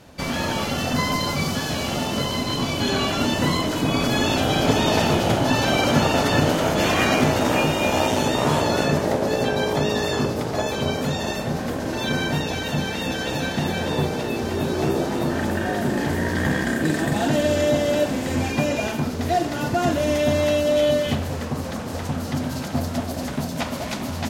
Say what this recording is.
street party 40th anniversary motorcycle rumble and woop sirens and float with salsa band approach Saravena, Colombia 2016
street party 40th anniversary motorcycle rumble and woop sirens and float with band approach (no it doesn't sound like salsa but it's uploaded now) Saravena, Colombia 2016
street, party, band, Colombia